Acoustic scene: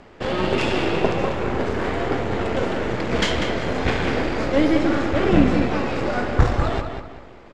cafe